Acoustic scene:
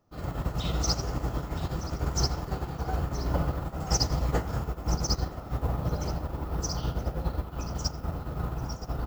residential area